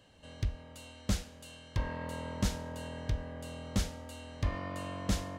Dark drums for tense scenes.
Made in Mixcraft 8 Pro Studio.
Instruments:
Paino: Keyboard - Piano > Acoustic Piano
Kick: Percussion - Drums > Kick Drum
Snare: Percussion - Drums > Snare Drum
Cymbals: Percussion - Cymbals > Ride Cymbal
dark, loop, creepy, drum